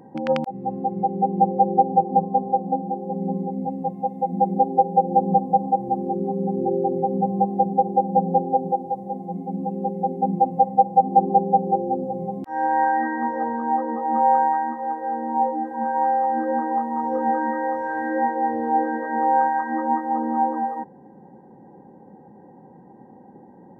RMR Morphagene Reels 122220 Mallet Flux 01 80 BPM
A collection of 80 BPM samples for Morphagene using Native Instruments Mallet Flux.